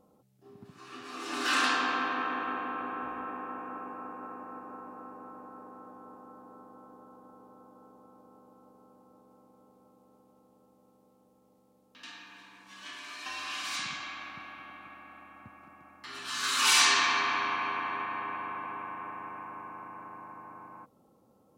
Scrapes and bonks on a big gong.
gong, scrapes, metal, cymbal